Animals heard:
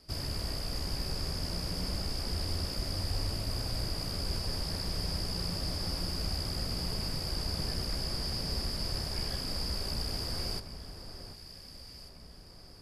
American Robin